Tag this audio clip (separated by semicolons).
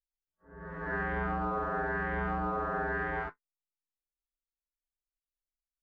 field; magnetic; magnetic-field; scifi; synth; vintage